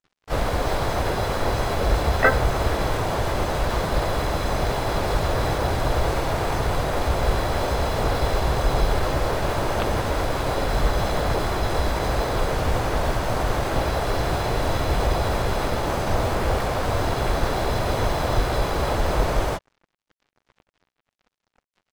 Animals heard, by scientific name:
Boana faber